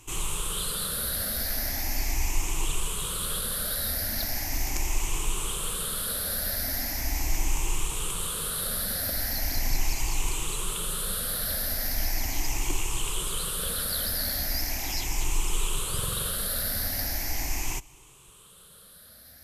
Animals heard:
Eurasian Skylark, Hawaii Amakihi